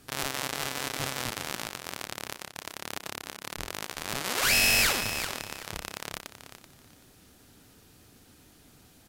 Engine sound from circuit bent toy
circuit, bending, circuitbending